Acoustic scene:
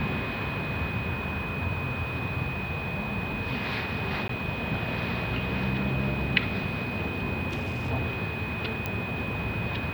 residential area